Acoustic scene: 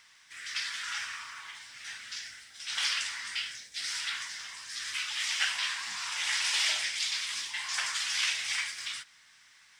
restroom